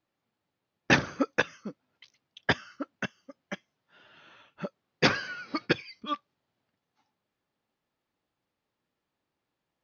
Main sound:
cough